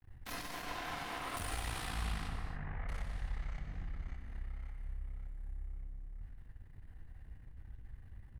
Spell explosion
Heavily relying on granular synthesis and convolution
loud, impact, magic, explosion, spell, wizard